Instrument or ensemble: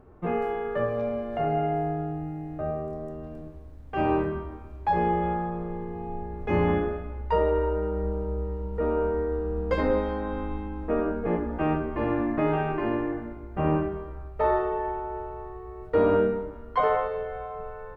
solo piano